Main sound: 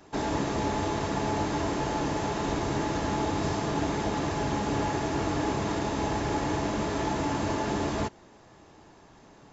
fan